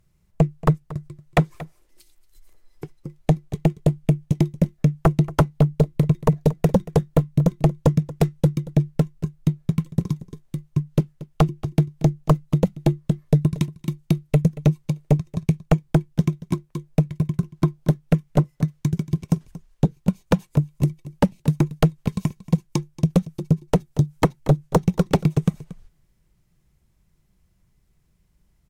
bongo thing short
short sample of a bongo like device sounds with various drum patterns
bongos, rhythm, percussion, drum